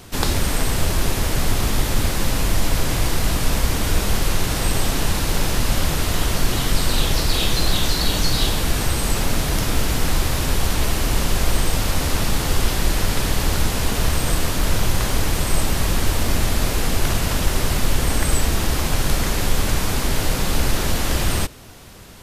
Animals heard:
Ovenbird